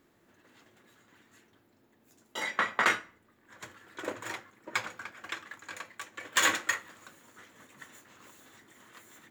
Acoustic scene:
kitchen